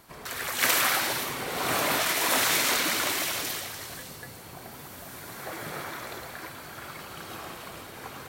Gentle small waves lapping on shore
very close-mic recording of waves lapping on to a sandy shore.